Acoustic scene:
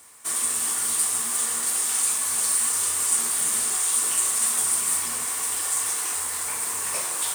restroom